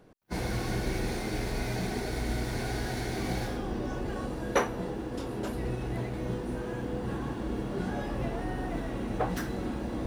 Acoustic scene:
cafe